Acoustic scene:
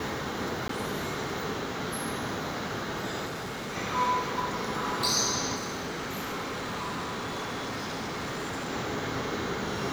subway station